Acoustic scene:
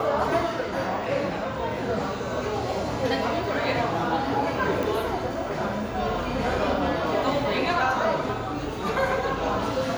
crowded indoor